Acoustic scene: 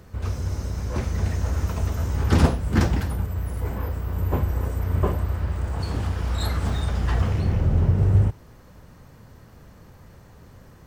bus